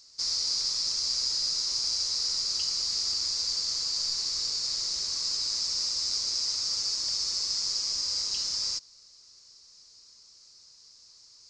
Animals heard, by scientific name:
Sphaenorhynchus surdus